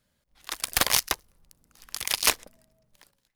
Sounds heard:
crushing